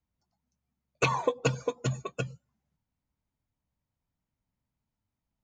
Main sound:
cough